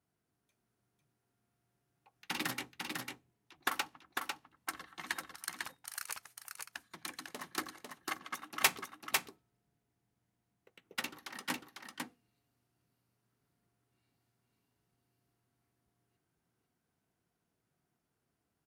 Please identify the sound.
Recording of stopping a playing cassette, flipping the cassette from side A to B and (re) starting the playing again.